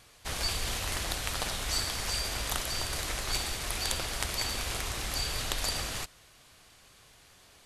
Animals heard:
American Robin